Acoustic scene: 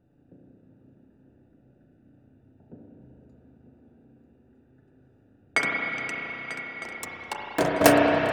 kitchen